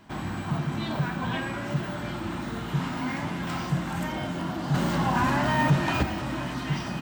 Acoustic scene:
cafe